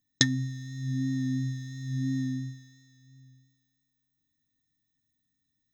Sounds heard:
keyboard (musical), musical instrument, music